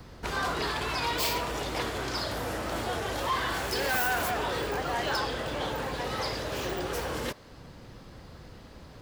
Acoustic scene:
residential area